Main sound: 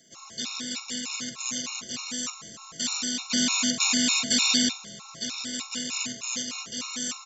slide rail